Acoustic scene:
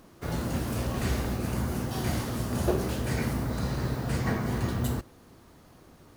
cafe